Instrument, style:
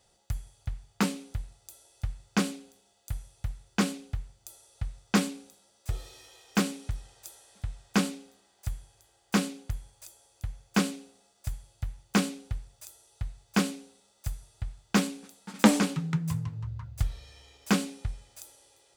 drum kit, rock